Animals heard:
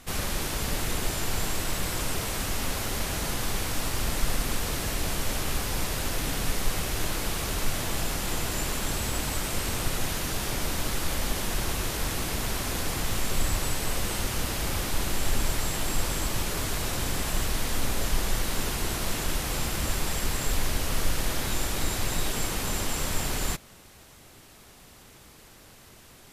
Golden-crowned Kinglet, Mountain Chickadee